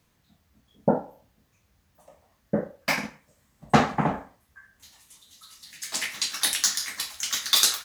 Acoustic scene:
restroom